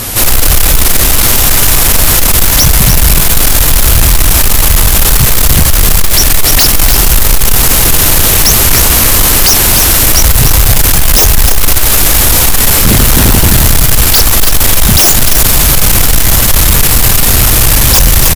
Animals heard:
White-crowned Sparrow